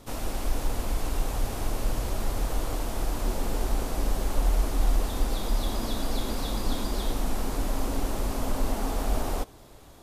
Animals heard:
Ovenbird